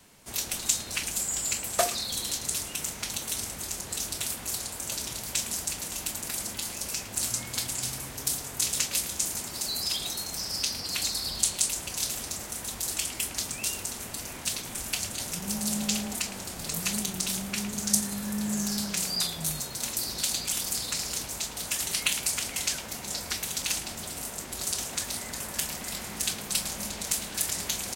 AMB Rain 4824 Se5SP 01
General ambience from a window on a rainy day.
Captured on Se5 matched stereo pair into a Sound Devices 552.
Feline vocals courtesy of Moksha.